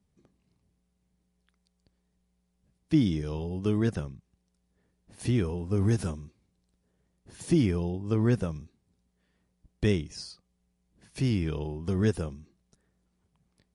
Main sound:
speech